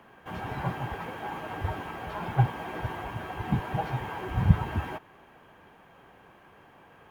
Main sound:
laughter